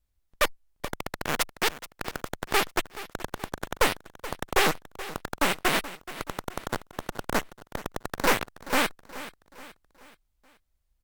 A czech guy named "staney the robot man" who lives in Prague build this little synth. It's completely handmade and consists of a bunch of analog circuitry that when powered creates strange oscillations in current. It's also built into a Seseame Street toy saxophone. This set sounds like a robot talking. If chopped up and sequenced you could do a lot with it.
analog, android, beep, circuit-bent, czech, homemade, machine, prague, robo, robot, speach, squawk, squeek, synth